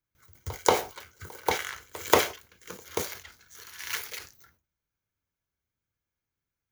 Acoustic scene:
kitchen